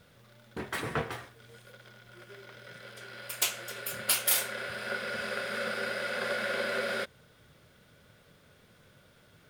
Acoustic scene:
kitchen